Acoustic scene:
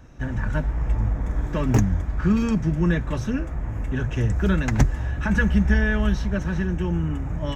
car